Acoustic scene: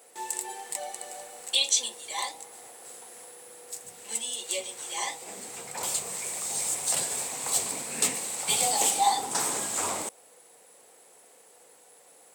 elevator